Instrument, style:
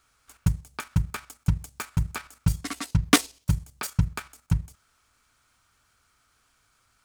drum kit, latin